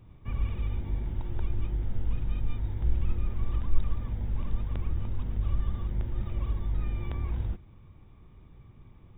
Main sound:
mosquito